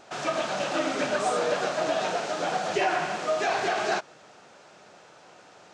Kecak - Monkey Chant
Indonesian Monkey Chant (Kecak) recorded at the Indonesia Pavilion, World Expo, Shanghai.
monkey, Ramayana, trance, dayak, Monkey-chant, filed-recording